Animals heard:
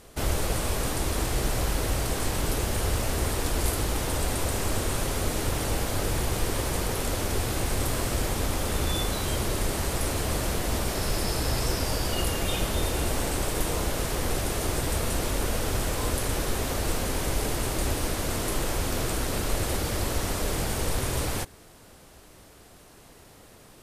Hermit Thrush, Orange-crowned Warbler